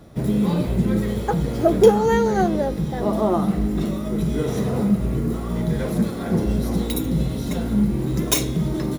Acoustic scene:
restaurant